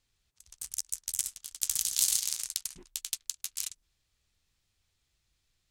Glass marbles being poured back and forth from one hand to another. Grainy, glassy sound. Close miked with Rode NT-5s in X-Y configuration. Trimmed, DC removed, and normalized to -6 dB.